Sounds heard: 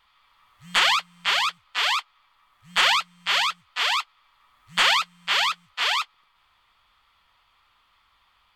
alarm